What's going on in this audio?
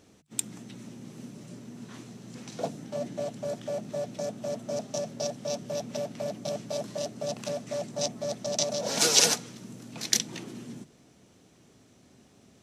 Receipt Printing
The local library has a printer whose noise I thought was quite unique. I forgot to record it the first time, so the second time I checked out books I made sure to record it.
There's a little bit of background noise, but it is a public library.
I'd love to hear where it ends up]
ambience, field-recording, library, receipt